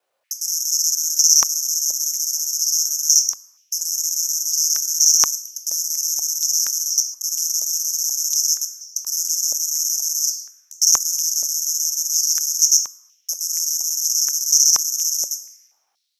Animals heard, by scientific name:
Svercus palmetorum